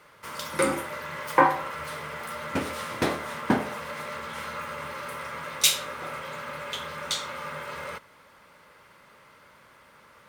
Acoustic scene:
restroom